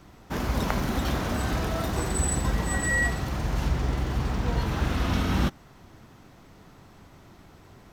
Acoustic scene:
residential area